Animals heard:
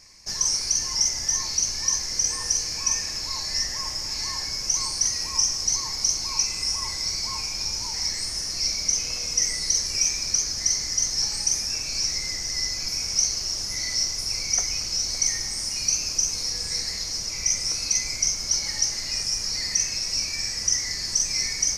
Black-tailed Trogon, Gray-fronted Dove, Hauxwell's Thrush, Long-billed Woodcreeper, Plain-winged Antshrike, Screaming Piha, unidentified bird